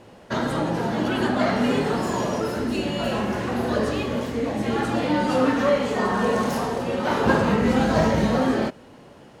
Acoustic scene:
crowded indoor